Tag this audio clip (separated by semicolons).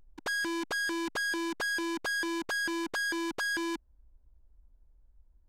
alarm; danger; fictional; indication; indicator; science-fiction; scifi; synthesized; synthesizer; target; targeted; warning